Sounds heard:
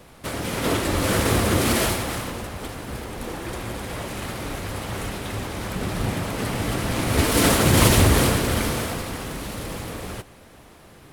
waves and surf, ocean, water